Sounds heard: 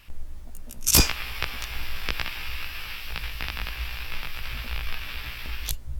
fire